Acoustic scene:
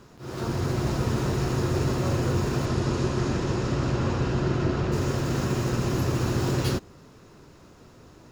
bus